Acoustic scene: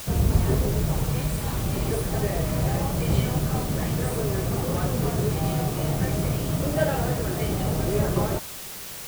subway